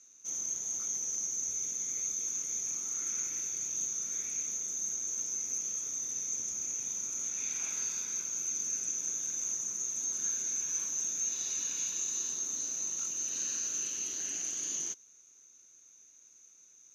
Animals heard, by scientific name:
Gryllodinus kerkennensis